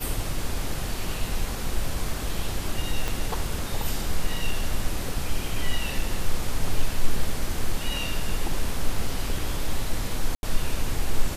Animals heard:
Blackburnian Warbler, Blue Jay, Red-eyed Vireo